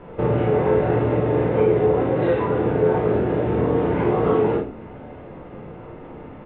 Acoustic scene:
subway